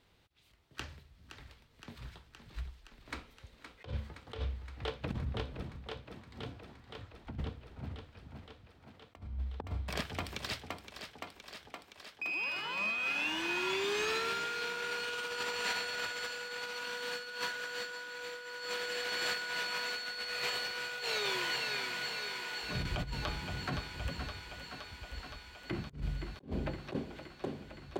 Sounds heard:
footsteps, vacuum cleaner, wardrobe drawer open close